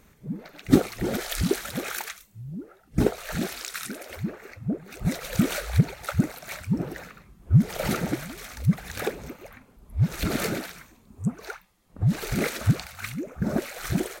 185071 oneirophile swamp-gas-bubbling Cleaned
I took Oneirophile's file "Swamp Gas Bubbling" and removed most of the background noise.